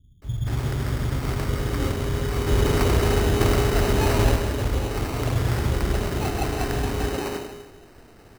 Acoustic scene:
residential area